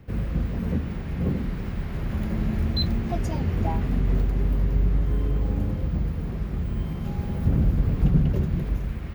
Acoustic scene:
bus